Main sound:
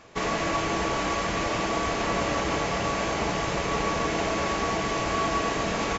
fan